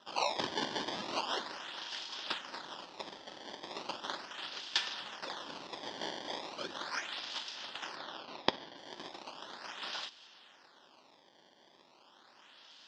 20110423 courtyard.rain
birds (Nightingale, Cuckoo among other) singing at some distance, then rain falling inside a patio. Audiotechnica BP4025, Shure FP24 preamp, PCM M10 recorder
birds, drip, field-recording, nature, rain, south-spain, splash, spring